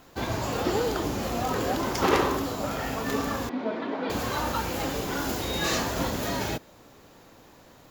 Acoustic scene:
restaurant